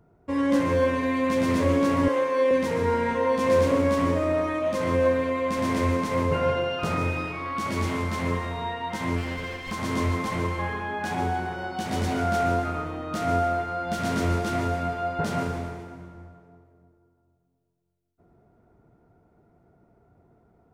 Path of a Warrior (Remake)
Ost, Game, Anime, Sound, Movie, Soundtrack